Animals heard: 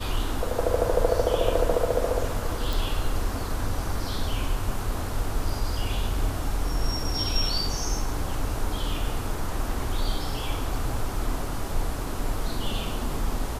Black-throated Green Warbler, Pileated Woodpecker, Red-eyed Vireo